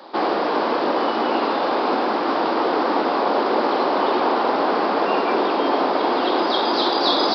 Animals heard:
Blue-headed Vireo, Hermit Thrush, Ovenbird, Swainson's Thrush